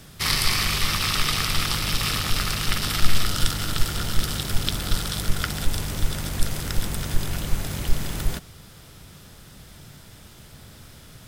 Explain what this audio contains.
Raw audio of a 330ml Pepsi can being opened. The initial fizz after opening is also present.
An example of how you might credit is by putting this in the description/credits:
The sound was recorded using a "H1 Zoom recorder" on 14th April 2017.